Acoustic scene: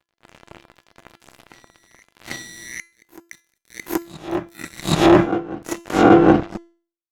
kitchen